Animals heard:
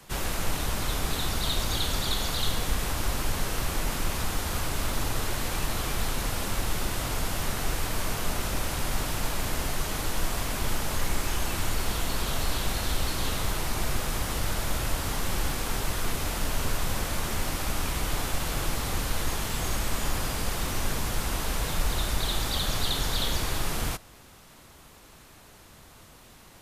Black-throated Green Warbler, Blackburnian Warbler, Ovenbird